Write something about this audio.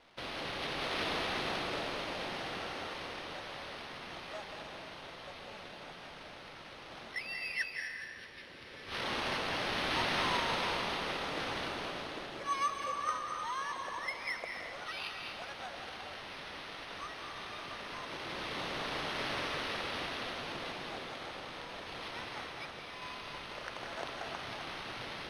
recording on Re Island, in Western France, on a windy day with LEM DO-21B Mic and MZ-N710 MD; wawes, stones, and children playing in background
island, sea, waves, wind